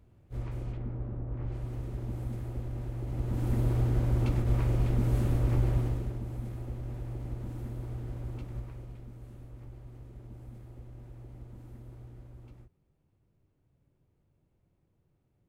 My laundry room.
factory, industrial, laundry, loop, noise